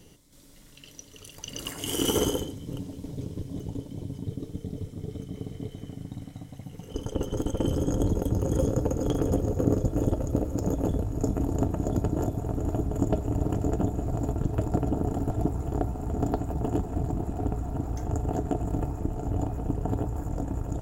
Espresso medium
Espresso, kitchen, morning, Coffee, Stove